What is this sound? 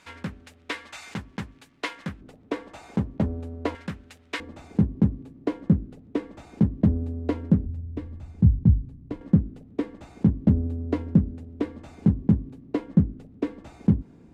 132-grave-rave-oldschool-breakbeat
breakbreat, oldschool, rave